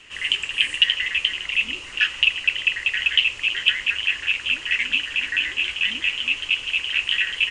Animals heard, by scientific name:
Boana bischoffi, Leptodactylus latrans, Sphaenorhynchus surdus